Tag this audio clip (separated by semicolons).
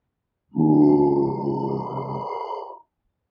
Idle; Undead; Walk; Zombie